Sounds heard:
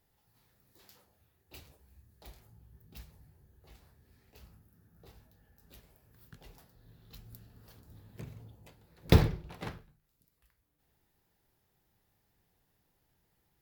footsteps, window open close